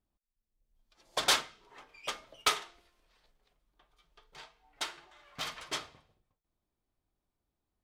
ladder aluminum setup 02
Setting up an aluminium ladder.
hit, clank, clang, ladder, aluminium, metal, metallic, ting, aluminum